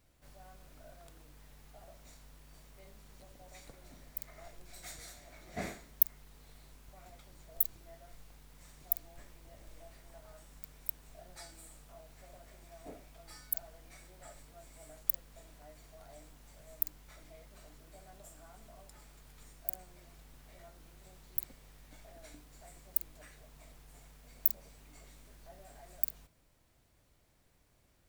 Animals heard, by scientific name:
Leptophyes laticauda